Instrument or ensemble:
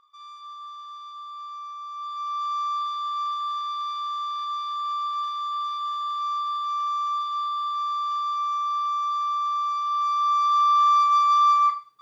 baroque alto recorder